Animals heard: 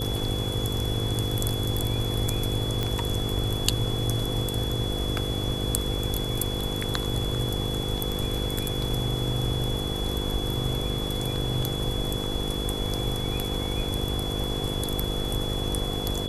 Tufted Titmouse